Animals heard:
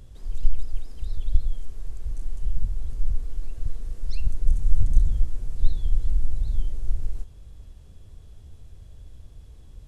Hawaii Amakihi